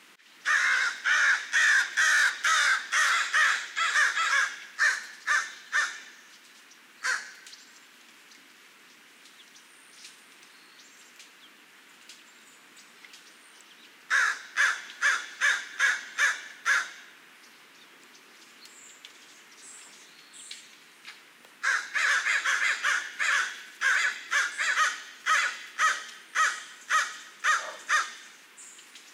ANML M Ext Crow Calls Single1
More crows in my Los Angeles neighborhood.
Recorded with: Sanken CS-1e, Sound Devices 702t
birds, city, crow, field-recording, wildlife